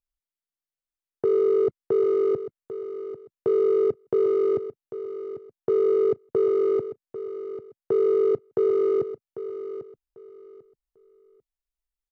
Phone Dialling
Mobile phone ringing sound, made in Sylenth
call, cell, dial, hold, mobile, notification, phone, ring, telephone, tone, vibrate